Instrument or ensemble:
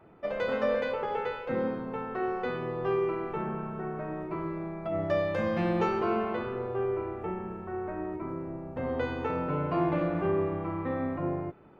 solo piano